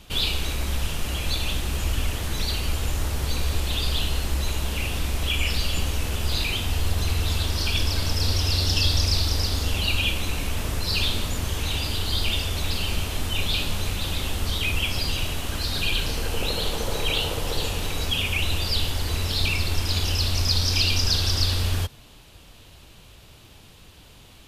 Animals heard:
American Robin, Ovenbird, Pileated Woodpecker, Red-eyed Vireo